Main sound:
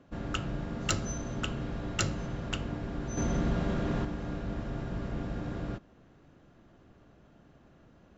valve